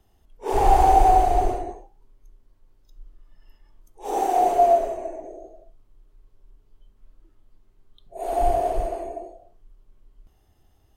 blowing smoke 3
The sound of slowly exhaling smoke or blowing on hot food.
blow, blowing, exhale, exhaling, smoke